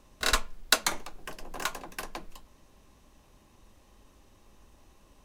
Creak Wood Floor 01
A sound of a creack on a wooden floor recorded on set for a short film.
This is one of the many, so check out the 'Creacks' pack if you need more different creaks.
Used Sony PCM-D50.
Wood, Creak, Floor